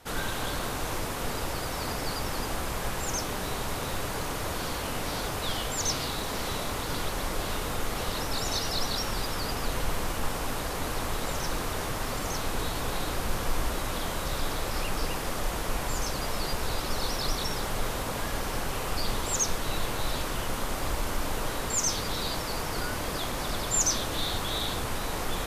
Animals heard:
Dusky Flycatcher, MacGillivray's Warbler, Mountain Chickadee, Mountain Quail, Steller's Jay